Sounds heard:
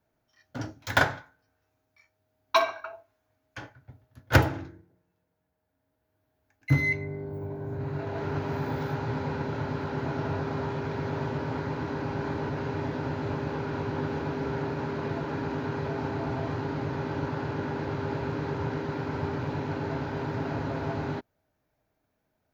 cutlery dishes, microwave